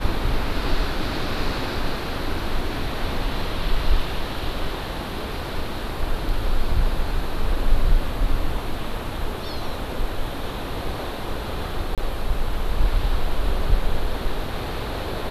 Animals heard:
Hawaii Amakihi